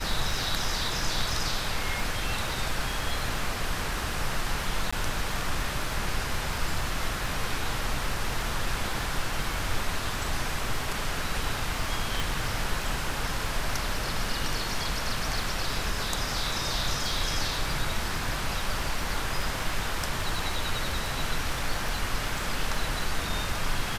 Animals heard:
Black-capped Chickadee, Hermit Thrush, Ovenbird, Winter Wren